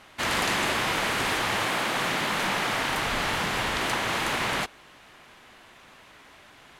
Wind Through Trees 1
Recorded on a windy day in Thrunton woods, Northumberland, UK.
Zoom h2n, recorded near a tree that was falling over and rubbing against other trees.
You can hear:
- Wind
- Wood creaking and Squeaking
- Leaves rustling
windy, creak, rustle, Field-Recording, wood, Northumberland, branches, Thrunton